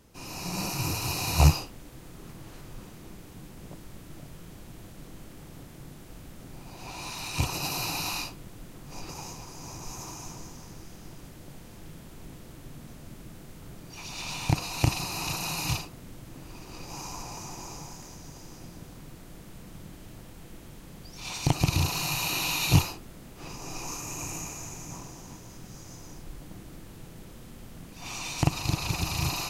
Dog is snoring 20130424T1140
My dog (Atlas, a labrador retriver), almost 11 years old, is sleeping (and snoring!) on the floor in the kitchen. Recorded with my Olympus LS-10.
dog, sleeping, snoring